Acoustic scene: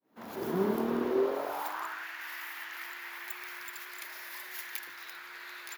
street